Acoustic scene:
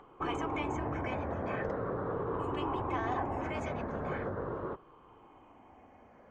car